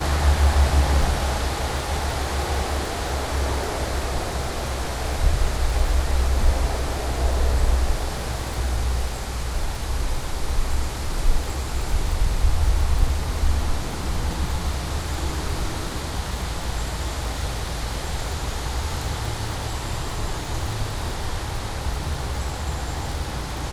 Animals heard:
Black-capped Chickadee